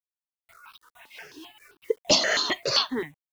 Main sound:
cough